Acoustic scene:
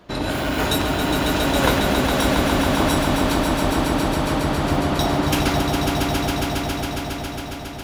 restaurant